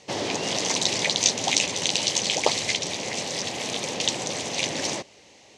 at dawn, storm is over but there is still some wind and water keeps falling from the roof and splashing. Birds start to sing timidly. Recorded near Hali (Austurland, Iceland) using Shure WL183, FEL preamp and Edirol R09 recorder
ambiance, birds, dawn, field-recording, iceland, nature, rain, storm, wind